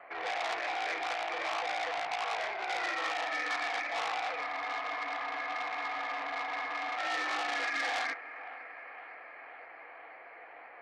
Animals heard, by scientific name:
Boana raniceps, Dendropsophus minutus, Elachistocleis matogrosso, Physalaemus albonotatus, Physalaemus nattereri, Scinax fuscovarius